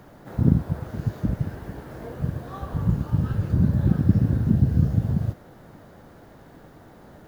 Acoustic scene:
residential area